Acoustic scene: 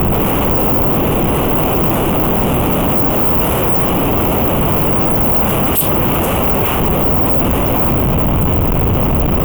bus